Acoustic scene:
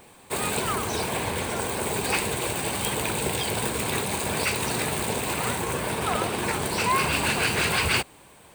park